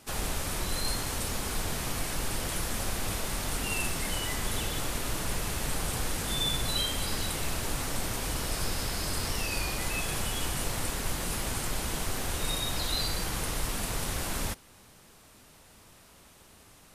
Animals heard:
Hermit Thrush, Orange-crowned Warbler